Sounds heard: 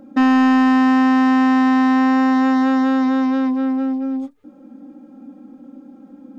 wind instrument and woodwind instrument, musical instrument, music